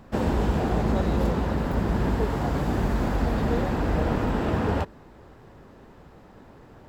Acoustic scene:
street